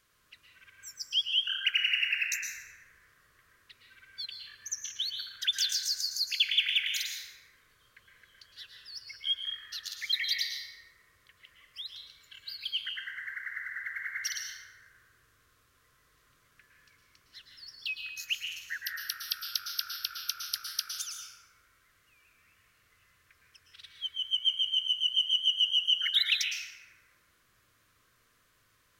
Nightingale song 2
Recorded at the same place as Nightingale song one ( forest north ofCologne, Germany), just one year later, in May 2003. In the background onecan hear the typical bird chorus of an early spring evening. Vivanco EM35 with preamp into Sony DAT-recorder.
field-recording, nightingale, bird, rossignol, spring, nature, usignolo, birdsong, rossinyol, forest, nachtegaal